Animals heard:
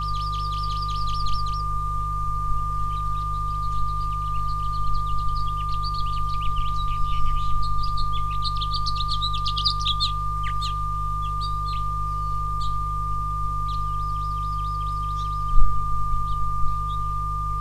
Hawaii Amakihi, House Finch